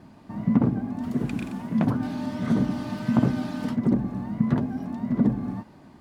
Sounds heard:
car, motor vehicle (road), vehicle